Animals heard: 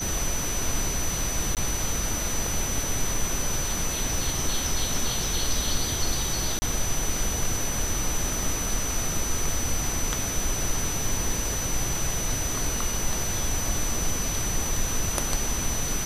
Ovenbird